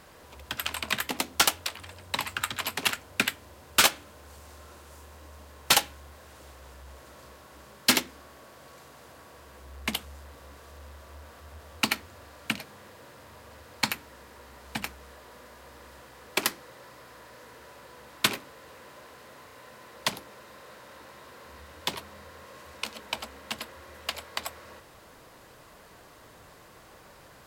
Me typing at my natural speed (quite fast I think) on my Macintosh USB keyboard. Has softer clicks than most large keyboards.
Recorded with a GL-2 internal microphone.
household, clicking, clacking, type, clack, tap, computer, click, keyboard, typing